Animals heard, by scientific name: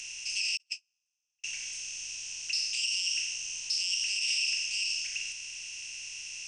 Dendropsophus minutus, Leptodactylus podicipinus